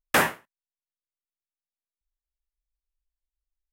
a snare made in FL Studio
This is a sound from a samplepack